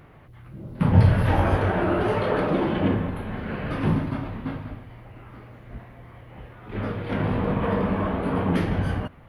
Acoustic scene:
elevator